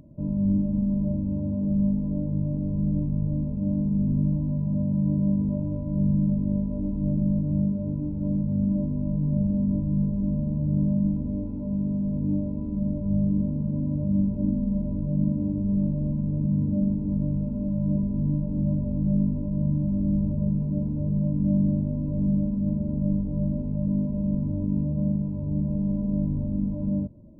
alien sky
A long dark dynamic ambient soundscape. This simple track is suitable for using as an ambient soundtrack to a video or a game.
waiting, ambient, free, soundtrack, catastrophy, soundscape, ambience, long, slow, wind, theme, dynamic, creepy, alien, broken, drone, sad, scary, dark, sky, wait, atmosphere, atmospheric, music